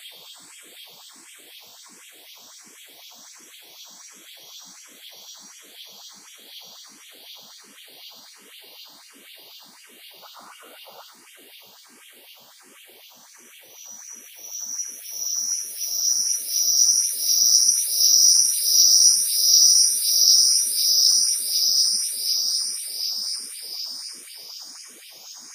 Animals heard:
Red-headed Weaver